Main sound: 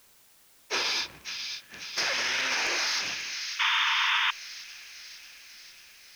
sniff